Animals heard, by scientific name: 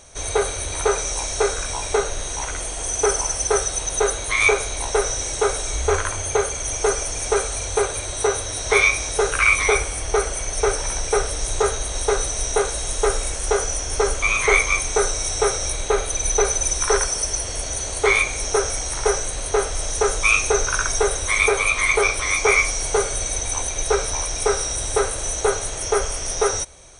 Boana albomarginata, Boana faber, Phyllomedusa distincta